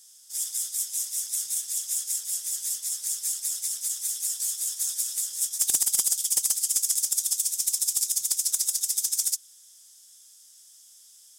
A large bamboo maraca